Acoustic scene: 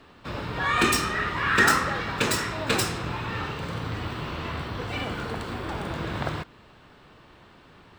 residential area